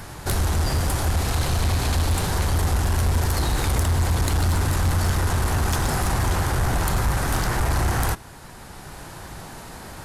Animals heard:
unidentified bird